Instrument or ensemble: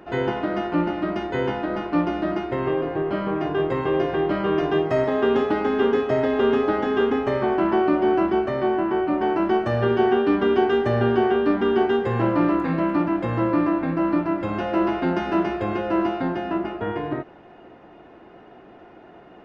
solo piano